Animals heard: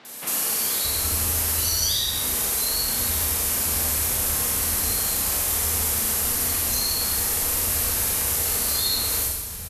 Hawaii Amakihi, Warbling White-eye